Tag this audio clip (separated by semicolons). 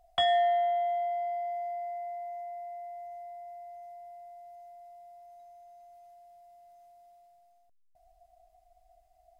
pelog; gamelan; saron